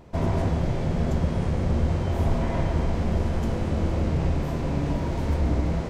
berlinSummer-DrivingBusM100
ambient, berlin, bus, capitol, city, drive, driving, motor, noise, pd, surrounding, urban, vehicle